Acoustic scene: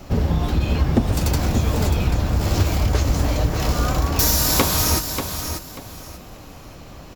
bus